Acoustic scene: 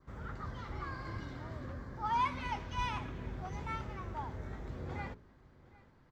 park